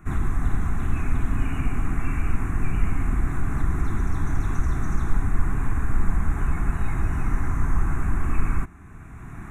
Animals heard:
American Robin, Black-throated Blue Warbler, Ovenbird, Red-eyed Vireo, Veery